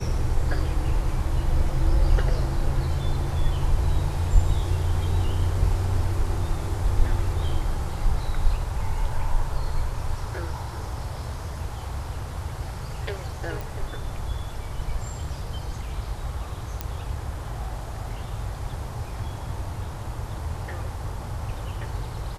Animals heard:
Common Yellowthroat, Gray Catbird, Song Sparrow